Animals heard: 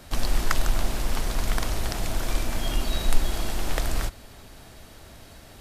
Hermit Thrush